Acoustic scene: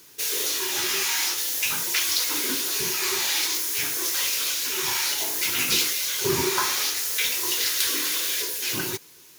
restroom